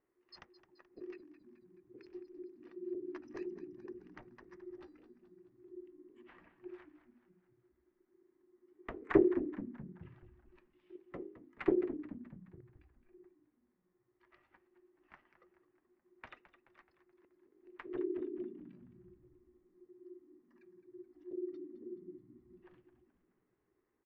Metallic doorknob and door shutting
Various sounds of door fumbling and slams.
wood, slam, closing, slamming, creak, opening, open